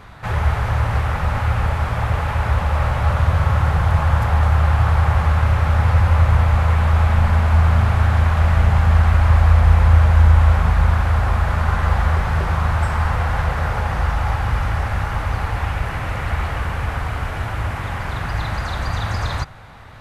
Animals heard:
Ovenbird